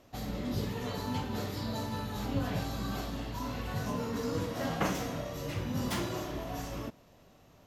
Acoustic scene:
crowded indoor